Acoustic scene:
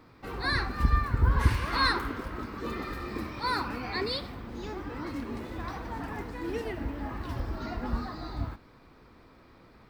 park